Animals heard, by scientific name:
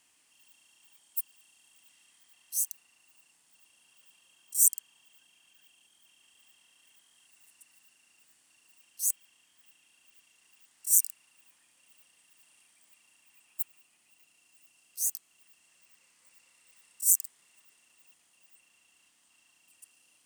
Psorodonotus macedonicus